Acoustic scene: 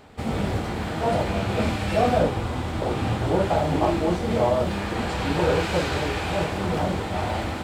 crowded indoor